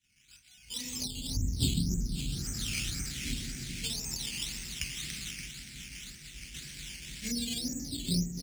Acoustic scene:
elevator